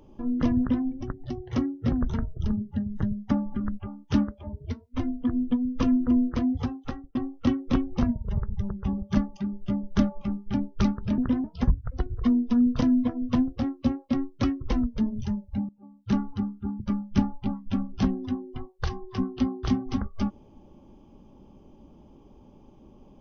lacky box2
Recorded from a little 'lacky box' I made from a cardboard box and a few elastic bands.
riff, elastic